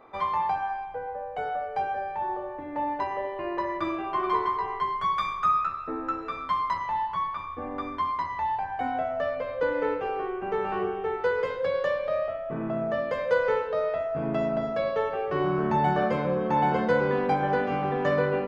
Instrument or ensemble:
solo piano